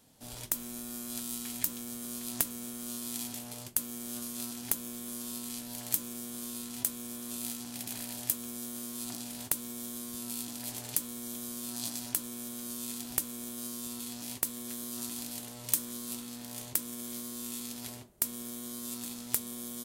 Jacob's ladder (electricity)
Recorded with a Zoom H2n in Washington state. Perfect for science fiction sfx.